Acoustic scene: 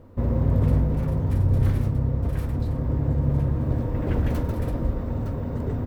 bus